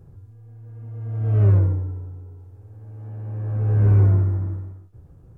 piano dopplers
Doppler effect with clustered piano-sounds. This gives quit some futuristic drive-by sound effects for, for example, space-ship flying.
doppler, fx, passing, piano, processed, racing